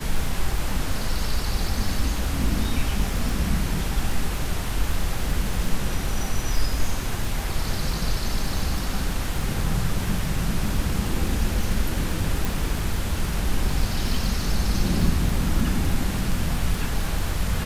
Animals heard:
Black-throated Green Warbler, Swamp Sparrow